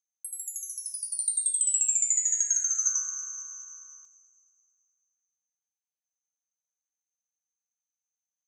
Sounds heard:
chime, bell